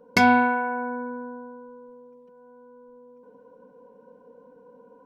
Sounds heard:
acoustic guitar, guitar, plucked string instrument, musical instrument, music